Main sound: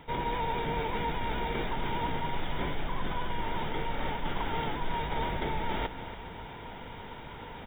mosquito